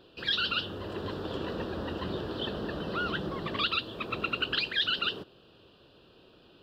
western kingbird spring2001
Recorded Spring, 2001.